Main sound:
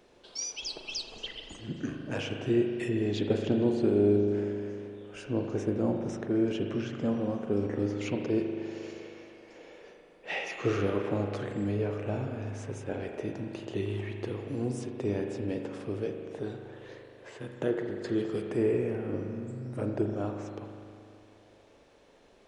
bird chirp